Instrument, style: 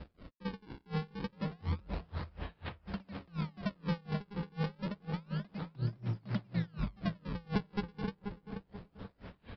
drum kit, soul